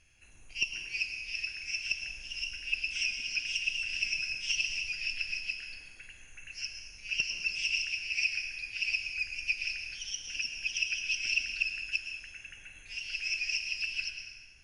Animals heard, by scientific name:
Dendropsophus minutus, Dendropsophus nanus, Leptodactylus podicipinus